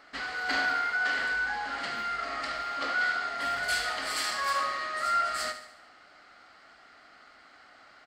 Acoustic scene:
cafe